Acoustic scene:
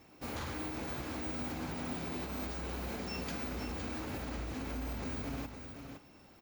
cafe